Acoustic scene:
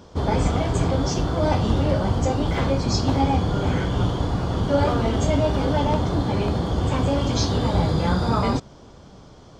subway